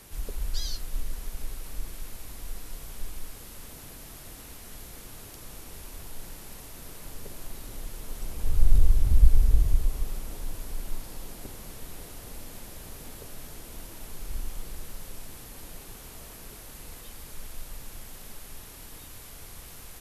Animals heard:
Hawaii Amakihi